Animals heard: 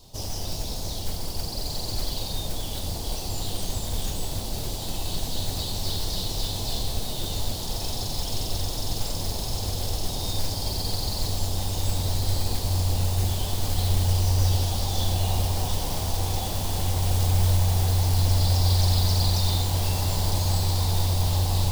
Black-capped Chickadee, Blackburnian Warbler, Chestnut-sided Warbler, Eastern Wood pewee, Ovenbird, Pine Warbler, Red Squirrel, Rose-breasted Grosbeak, Scarlet Tanager, Wood Thrush